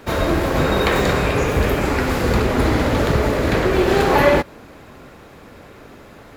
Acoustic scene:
subway station